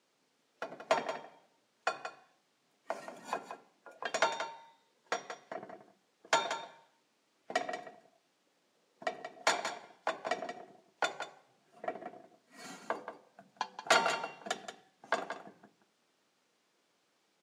Metal pot, put down on stove top
putting a metal pot down on a stove top
metal, top, stove, kitchen, put, pan, cooking